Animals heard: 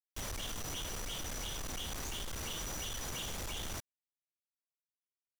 Gray Apalis